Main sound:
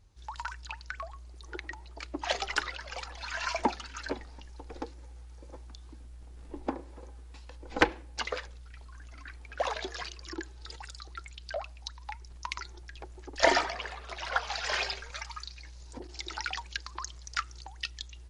drip